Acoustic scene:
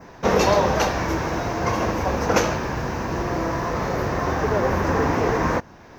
street